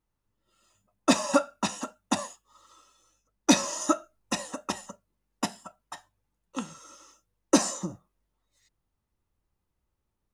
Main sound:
cough